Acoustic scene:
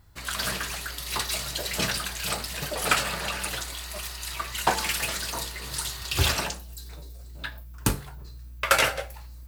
kitchen